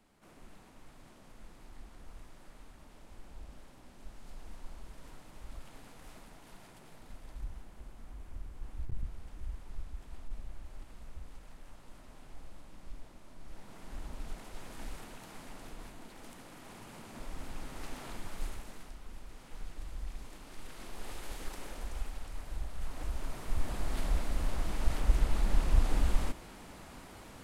Waves at Yaquina Bay in Oregon. Slight wind.